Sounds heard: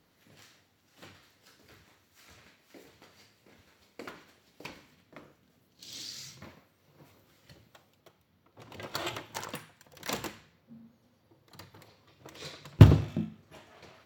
footsteps, window open close